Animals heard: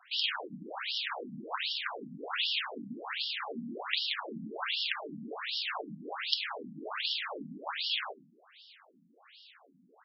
Ovenbird, Red-eyed Vireo